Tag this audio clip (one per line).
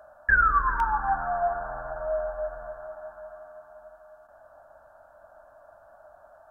resonance
lead